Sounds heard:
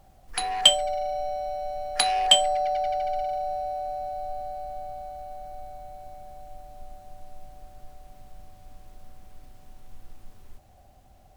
doorbell, door, domestic sounds and home sounds, alarm